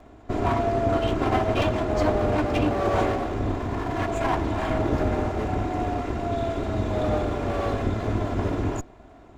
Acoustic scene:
subway